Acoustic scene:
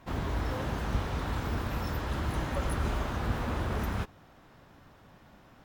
residential area